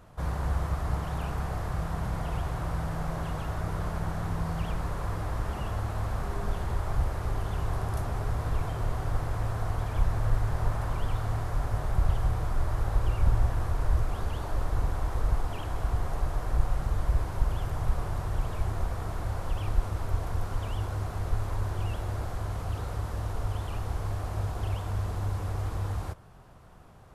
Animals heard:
Red-eyed Vireo